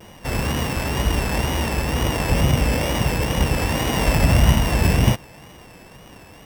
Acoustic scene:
street